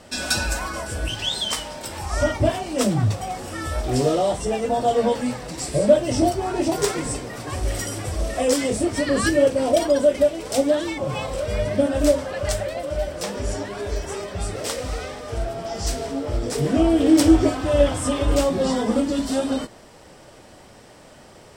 funfair France ambiance and barker
A large fun fair in Lyon France. Two barkers talking, people passing by electronic noises and music in the background. Stereo. Recorded with a Marantz PMD 660, internal mic.
Funfair, crowd, ambiance, France, barker